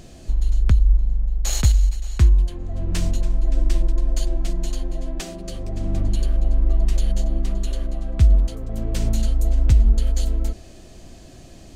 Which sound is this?
Music for games, movies, or just listen to!
Enjoy and follow me!
Album: Awakening
Genre: Retrowave, Chillwave, Electronic.
Purpose: Concentration and meditation!
Description:
Awakening album - designed to help people who need high concentration.
Enjoy human!
The best regards,